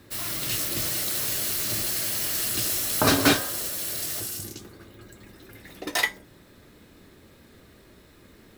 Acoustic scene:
kitchen